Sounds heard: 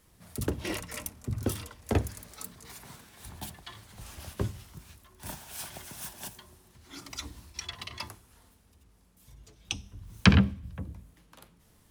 wardrobe drawer open close